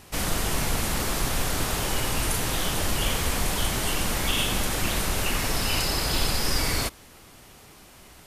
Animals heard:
Black-headed Grosbeak, Orange-crowned Warbler